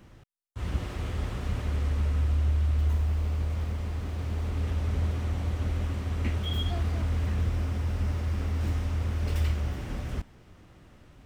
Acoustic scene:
bus